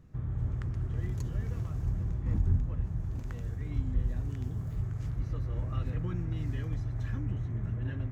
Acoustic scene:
car